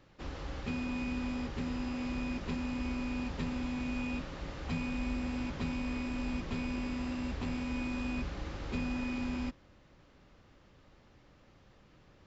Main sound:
slide rail